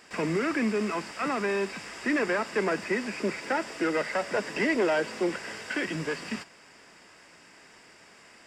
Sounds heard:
male speech and man speaking, speech, human voice